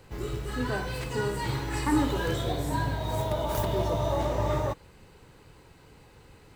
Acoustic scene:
restaurant